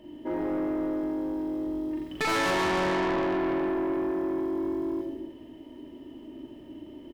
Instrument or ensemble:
electric guitar